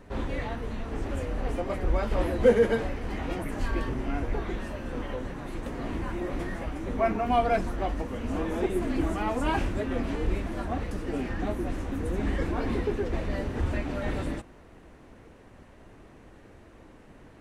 Subway Interior Chatter Amb 01
Subway interior car chatter, door closing signal